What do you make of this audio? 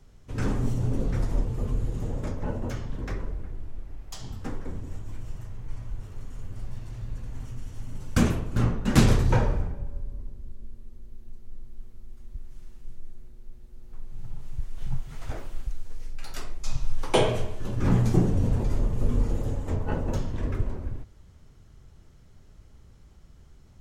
Elevator door opening and closing, elevator ascending two floors. Recorded at Shelby Hall, The University of Alabama, spring 2009.
elevator, field-recording, motor